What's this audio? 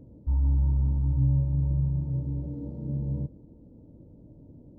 Horror ambiance created using Kontakt Player
Ambiance, Atmosphere, Drone, Synth, Horror, Ambient